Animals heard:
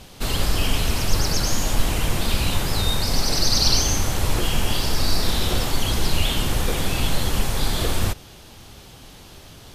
Black-throated Blue Warbler, Chestnut-sided Warbler, Mourning Warbler, Red-eyed Vireo